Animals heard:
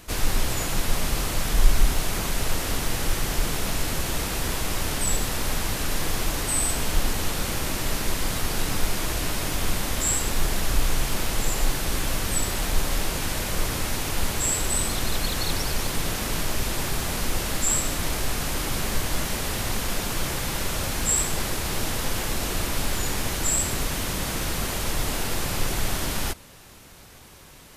Golden-crowned Kinglet, Red-breasted Nuthatch, Yellow-rumped Warbler